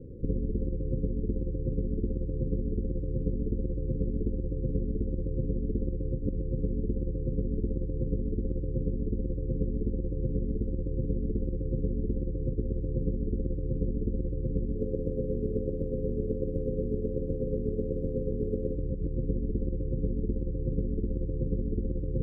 A deep, windy loop that sounds like nothing in particular, but makes you feel uneasy. Could be used to establish a feeling of anxiety or fear.
creepy, air, artificial, phantom, deep, suspense, weird, thrill, spooky, drone, ambience, atmosphere, wind, scary, ambient, dark, haunted, anxious, horror, eerie